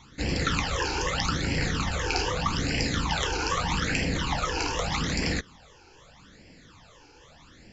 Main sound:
pump